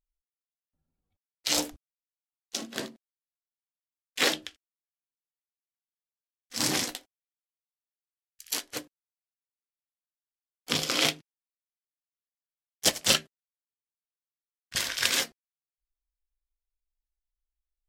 Schritte - Schuhe kratzen auf Steinboden
Shoe soles scratching over stone floor. Moving feet without raising the shoes
steps, shoes, sole, field-recording, stone, floor, scratch